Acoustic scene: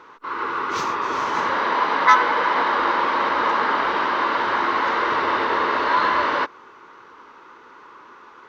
street